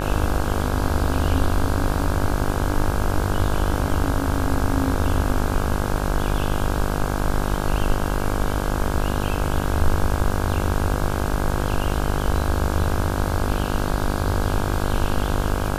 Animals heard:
Red-eyed Vireo